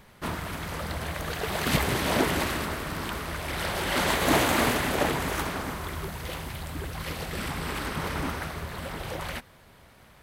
spanish banks 04
Binaural recording of waves on Spanish Banks beach in Vancouver, B.C.